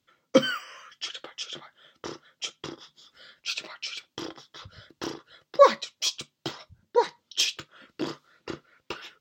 A humorous sputtering car effect made with my mouth.